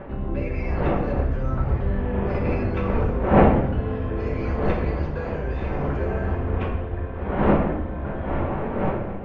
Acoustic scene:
car